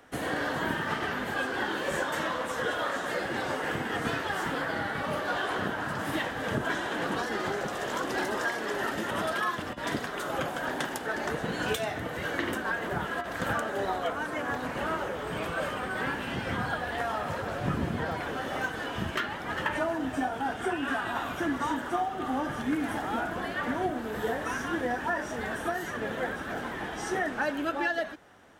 Walk from Nanjing Road East To Peoples Square in Shanghai. Recorded on a Canon D550 camera.